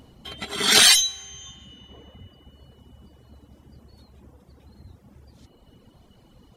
Sword Slice 22
Twenty-second recording of sword in large enclosed space slicing through body or against another metal weapon.
movie, sword, sword-slash, foley, slice, slash